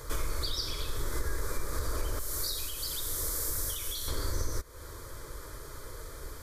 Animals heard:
Black-throated Green Warbler, Red-eyed Vireo, Wood Thrush